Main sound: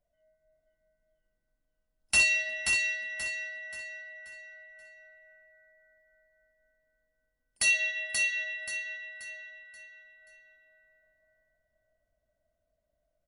bell